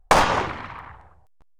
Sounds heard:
gunshot and gunfire, explosion